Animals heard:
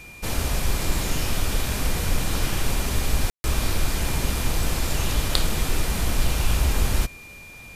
Black-capped Chickadee, Red-eyed Vireo